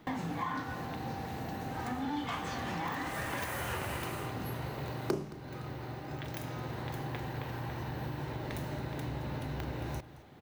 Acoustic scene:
elevator